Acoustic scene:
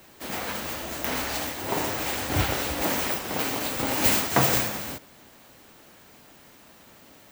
elevator